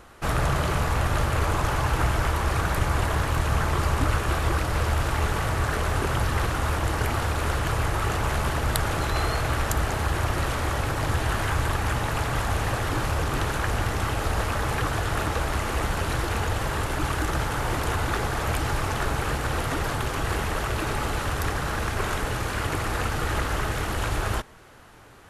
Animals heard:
Killdeer